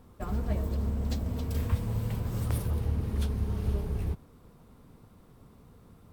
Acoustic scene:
bus